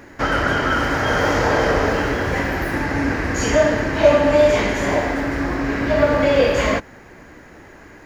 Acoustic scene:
subway station